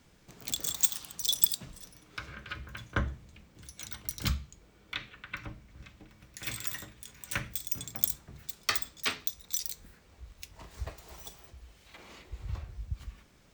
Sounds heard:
keychain